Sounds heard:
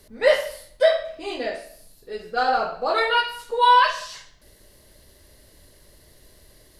female speech and woman speaking, yell, speech, human voice, shout